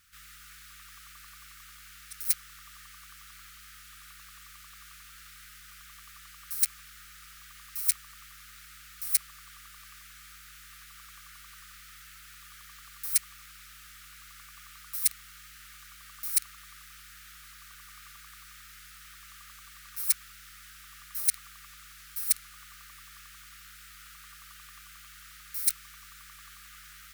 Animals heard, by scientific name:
Poecilimon elegans